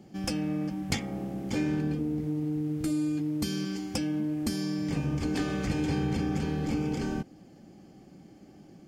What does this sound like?
Testing the "Aggregate Devices" feature on a Mac. I believe this was recorded with two Logitech USB microphones, though this recording was slightly long ago, so I forgot how it was recorded. Me strumming my guitar. Okay, I admit, this isn't the pure recording. I enchanced the "right" track because it felt too soft. So that's all I processed it (besides a fade in/out). Use it anyway you want, I don't care.